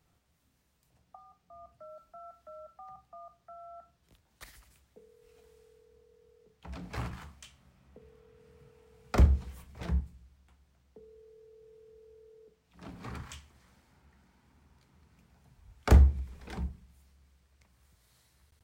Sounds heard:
phone ringing, window open close